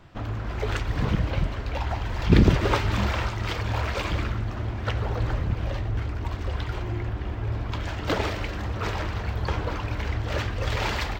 The sound of River Thames at Shadwell
We went for a long walk today and stopped by the river to record it.